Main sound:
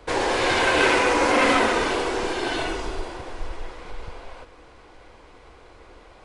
train